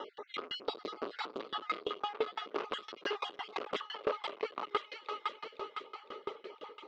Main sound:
mosquito